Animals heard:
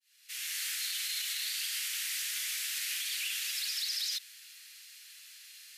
Black-throated Blue Warbler, Chestnut-sided Warbler, Red-eyed Vireo